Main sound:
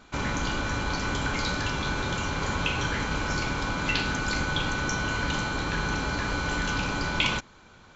pump